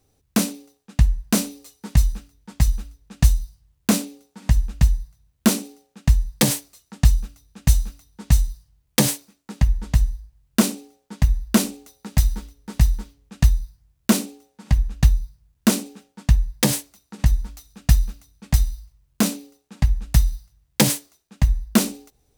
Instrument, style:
drum kit, hiphop